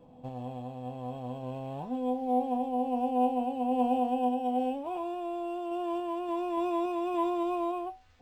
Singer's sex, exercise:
male, long tones